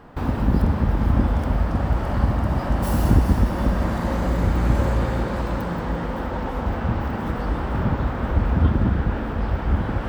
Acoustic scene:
street